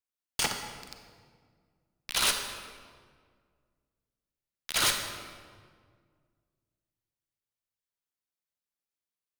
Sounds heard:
camera, mechanisms